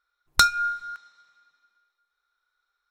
F5note (Glass)
Water glass struck by chopstick. Notes were created by adding and subtracting water. Recorded on Avatone CV-12 into Garageband; compression, EQ and reverb added.
fast-attack, strike, medium-release, clear-note, single-note, Water-glass